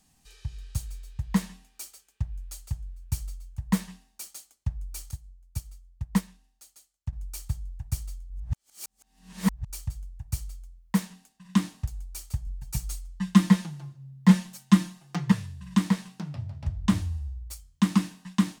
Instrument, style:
drum kit, hiphop